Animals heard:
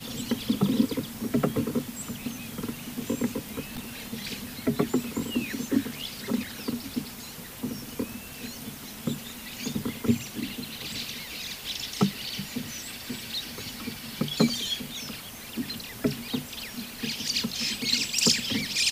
White-browed Sparrow-Weaver, White-headed Buffalo-Weaver